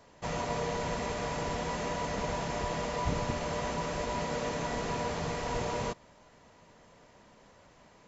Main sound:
fan